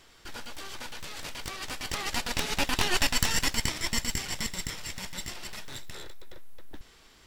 fpphone-rollpast
Toy pull-along phone rolling towards, then past the microphone, making a strange mechanical squawking noise.
mechanical, toy